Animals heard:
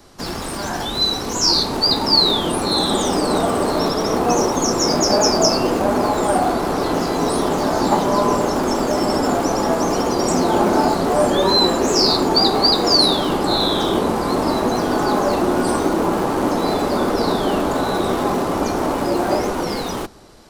Common Tody-Flycatcher, Rufous-collared Sparrow, Slate-throated Redstart, Yellow-faced Grassquit